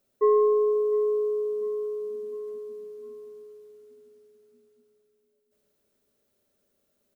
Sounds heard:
glass